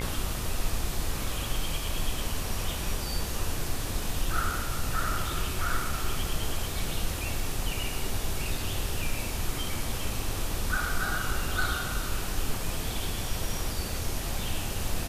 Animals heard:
American Crow, American Robin, Black-throated Green Warbler, Red-eyed Vireo